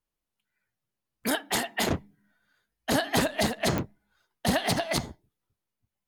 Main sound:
cough